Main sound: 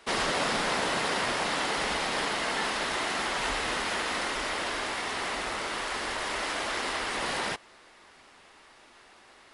waves